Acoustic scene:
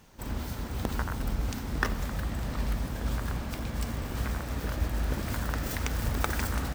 street